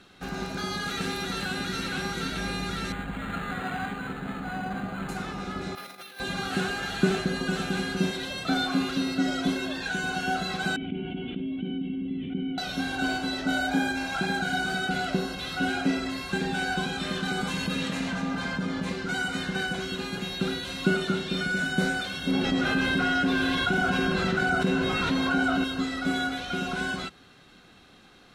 Chinese Ritual music for ghost festival 1
Recorded at a ritual performed in a public housing estate during Chinese Ghost Festival. I guess it is to pray for the prosperity of the area. Recorded on iPhone SE with Zoom iQ5 and HandyRec.
Chinese-ritual-music, field-recording, Ghost-festival, Hong-Kong, Suona